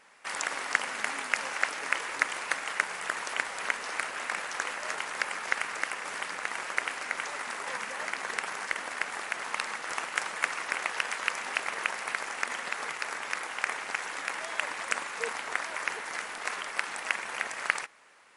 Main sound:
clapping